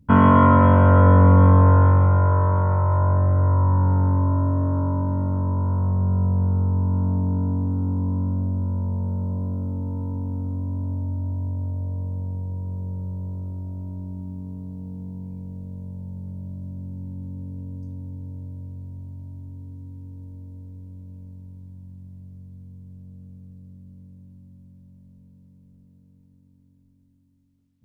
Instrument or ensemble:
grand piano